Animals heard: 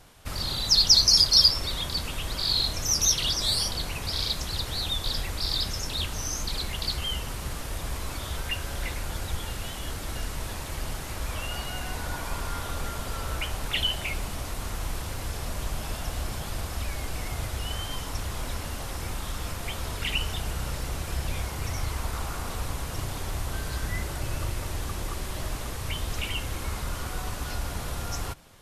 Blue-naped Mousebird, Brimstone Canary, Common Bulbul